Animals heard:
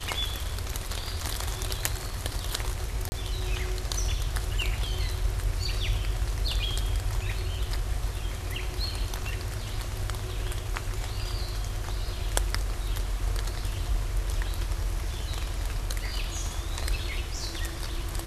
Eastern Wood-Pewee, Gray Catbird, Red-eyed Vireo